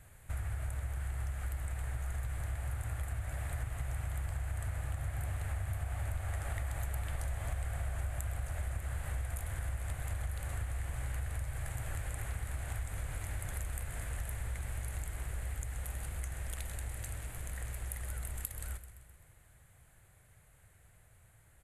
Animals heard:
American Crow